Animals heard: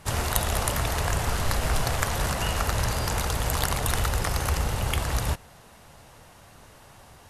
Veery